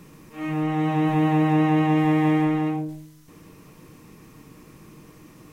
4 cello D#3 Eb3
A real cello playing the note, D#3 or Eb3 (3rd octave on a keyboard). Fourth note in a C chromatic scale. All notes in the scale are available in this pack. Notes played by a real cello can be used in editing software to make your own music.
There are some rattles and background noise. I'm still trying to work out how to get the best recording sound quality.
cello, D-sharp, Eb, E-flat, instrument, scale, string, stringed-instrument, violoncello